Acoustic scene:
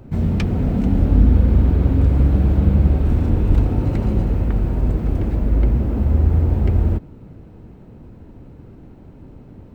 car